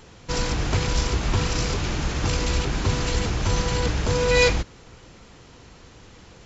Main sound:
slide rail